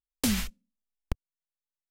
Dubstep Snare 5
A lower pitched snare from combining a lower tom and a white noise snare.
adriak, dnb, drum-and-bass, Dubstep, FL-Studio, glitch, hard, heavy, hip, hop, pitched, processed, punchy, skrillex, snare